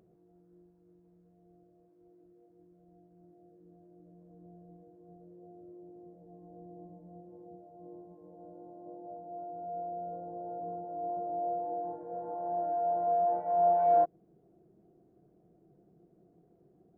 Divine drone
Something I slowed down in a track
space, divine, drone, pad, dreamy, ambient, soundscape, string